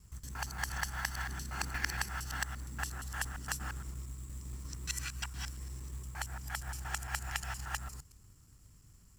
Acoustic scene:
kitchen